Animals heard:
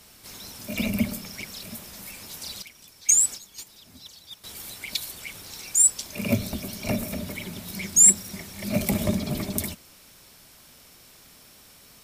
Red-cheeked Cordonbleu